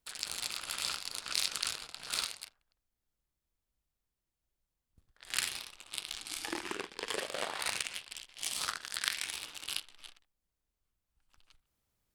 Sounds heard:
rattle